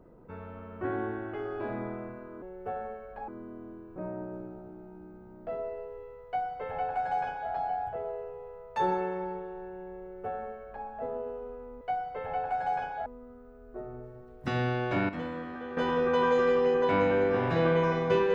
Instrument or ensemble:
solo piano